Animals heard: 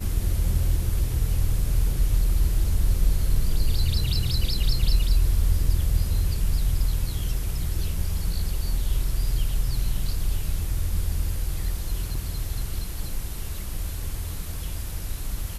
Eurasian Skylark, Hawaii Amakihi